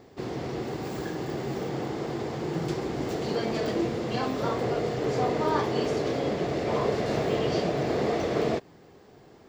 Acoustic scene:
subway